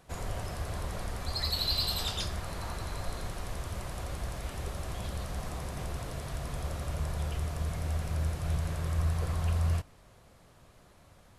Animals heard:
Red-winged Blackbird